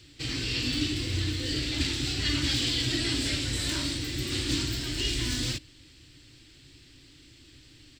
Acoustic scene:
crowded indoor